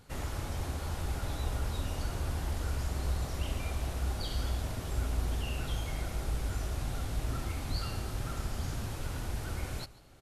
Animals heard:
American Crow, Gray Catbird